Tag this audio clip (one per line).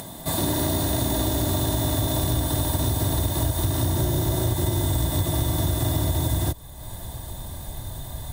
booting-up
bootup
computer
hard-drive
machine
mechanical
motor
operation